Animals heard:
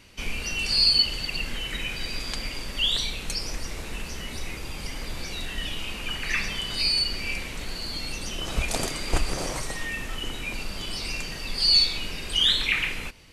Apapane, Hawaii Creeper, Iiwi, Omao